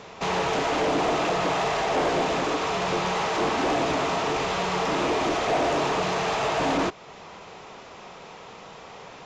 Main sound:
pump